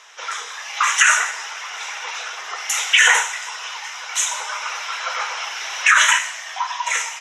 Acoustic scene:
restroom